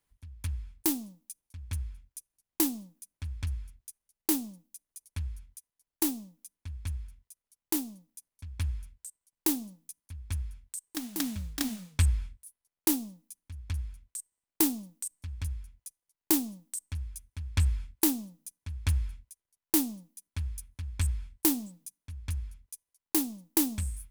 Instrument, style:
drum kit, rock